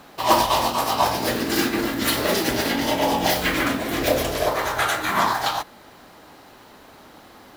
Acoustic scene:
restroom